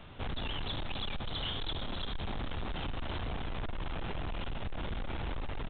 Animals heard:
Black-throated Green Warbler, Ovenbird, Red-eyed Vireo